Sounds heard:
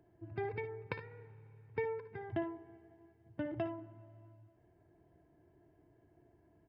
electric guitar, guitar, plucked string instrument, musical instrument, music